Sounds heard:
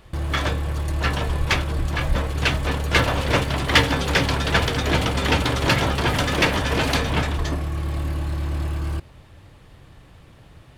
engine, mechanisms